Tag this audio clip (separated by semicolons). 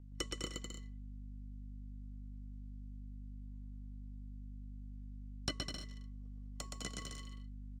Stick; Wood